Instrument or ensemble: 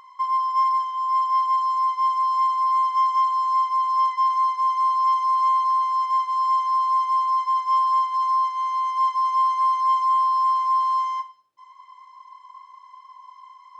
baroque alto recorder